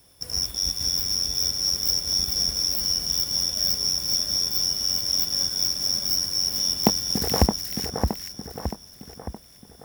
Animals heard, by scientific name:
Eumodicogryllus bordigalensis